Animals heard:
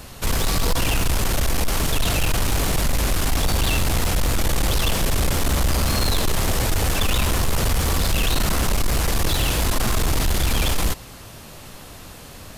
Red-eyed Vireo